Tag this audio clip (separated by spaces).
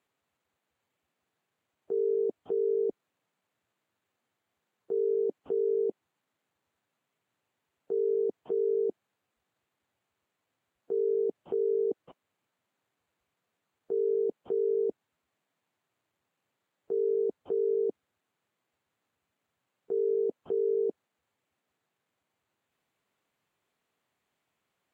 call caller calling cell mobile outgoing phone telephone